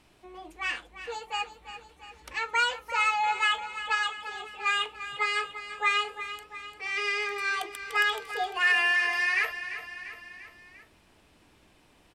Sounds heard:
speech, human voice